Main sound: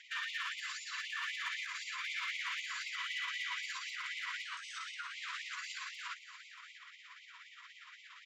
slide rail